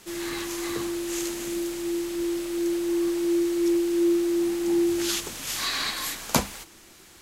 br Gong0 all
funny sounding gong from India.